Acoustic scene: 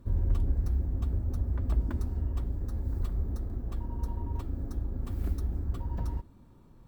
car